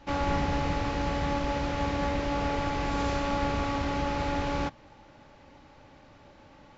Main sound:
fan